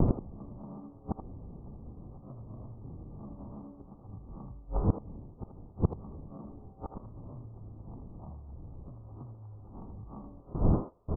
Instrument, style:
drum kit, jazz